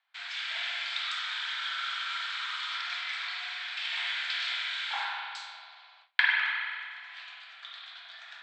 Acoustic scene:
restroom